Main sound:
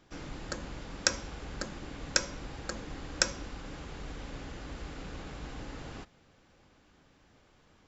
valve